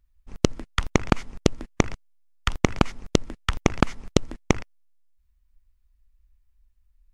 Click Beat #1
I arranged this beat out of the clicks and pops from pressing buttons on my mp3 player while it was recording.
beat, glitch, recorder, button, mp3-player, music, pop, click